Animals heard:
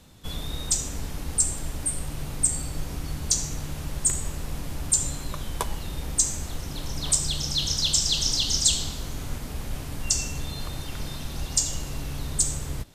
Eastern Chipmunk, Eastern Wood pewee, Hermit Thrush, Ovenbird